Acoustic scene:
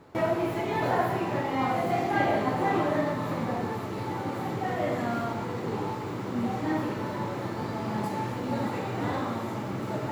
crowded indoor